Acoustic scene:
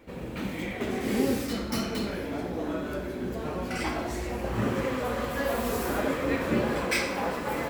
cafe